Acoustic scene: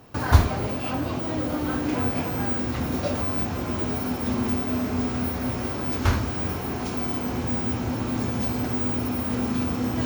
cafe